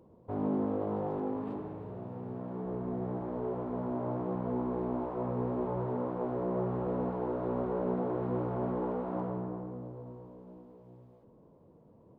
Violin long horror 2x note.
Software: FL Studio. Bpm 120
Ambience, Horror, Violin